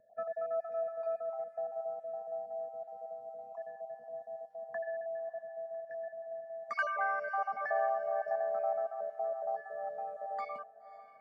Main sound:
bell